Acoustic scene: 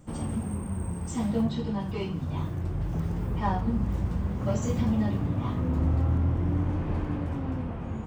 bus